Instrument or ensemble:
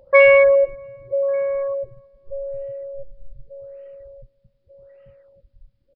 strumstick